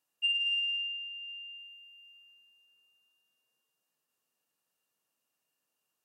Single Chime 2
Another random single chime from garden set.
Low cut and X Noised for ya already.
Rode NTK mic.